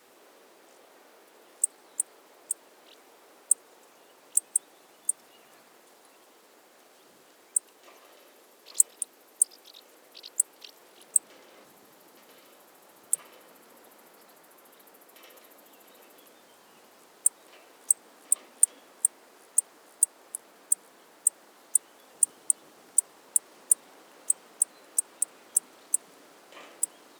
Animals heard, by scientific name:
Decticus albifrons